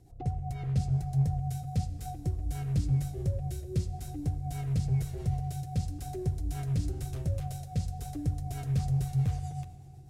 Metallic Beat 3
A complex beat that sounds metallic.